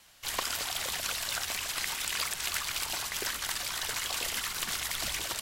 Melted snow 081115T2155
This recording was made 15 Nov 2008 at 21:55 when I was walking my dog. At a distance I heard running (melted) water so I took my H2 and went to the place where the sound originated from. Recorded at GPS coordinates N59 16.303 E18 04.460.
water, field-recording, flow